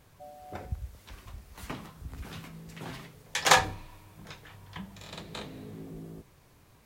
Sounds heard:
bell ringing, door open close, footsteps